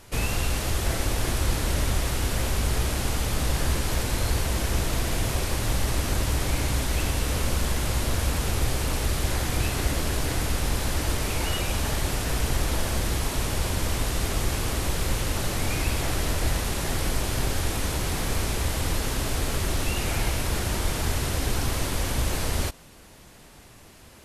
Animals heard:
Great Crested Flycatcher